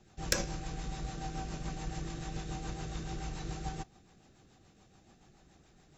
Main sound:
valve